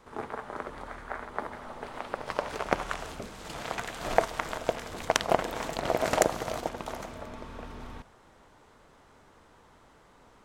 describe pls
BC car on gravel
Car pulling up on gravel, extremely close perspective